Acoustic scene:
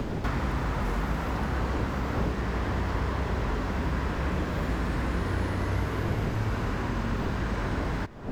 street